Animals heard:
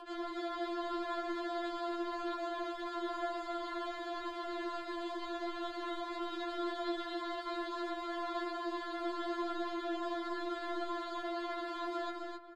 Ovenbird